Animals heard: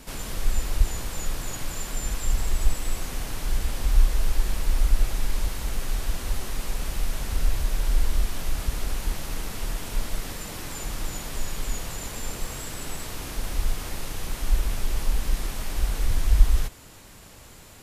Golden-crowned Kinglet